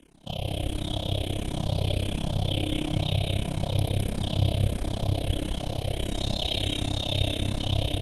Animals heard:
Blue Jay, Red-eyed Vireo, Scarlet Tanager